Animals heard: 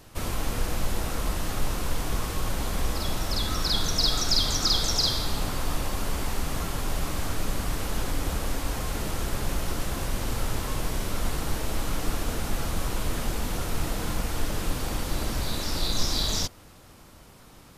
American Crow, Ovenbird